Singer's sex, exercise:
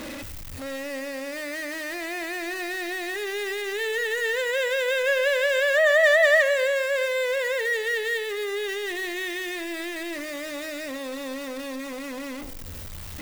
female, scales